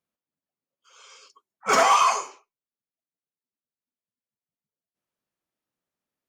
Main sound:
cough